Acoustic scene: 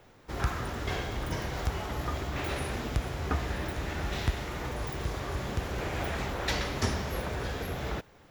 subway station